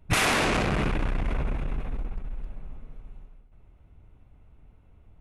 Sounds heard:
explosion